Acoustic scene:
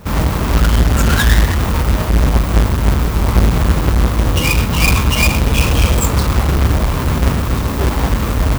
park